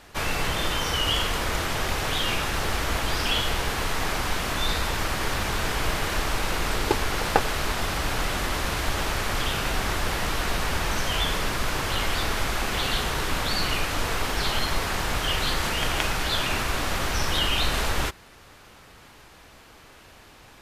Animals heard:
Hermit Thrush, Red-eyed Vireo